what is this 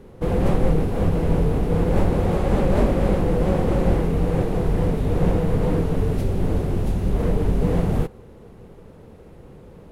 One was capture when I was travvel by the ship across Black Sea. It was a wind passing through my door. Listen to it and realized that everyone Need It! So - take it )